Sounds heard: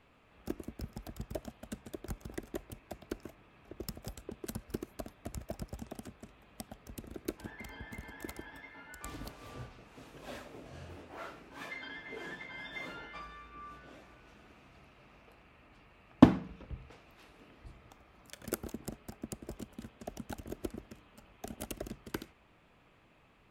keyboard typing, phone ringing